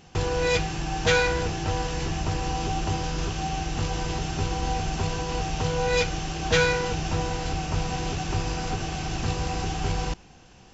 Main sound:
slide rail